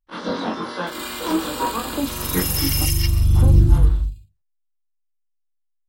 radio shudders7x
radio, sound-effect, shudder, grm-tools